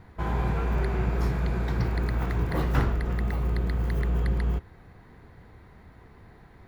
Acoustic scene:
subway